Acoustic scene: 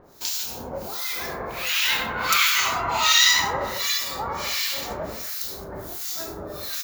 park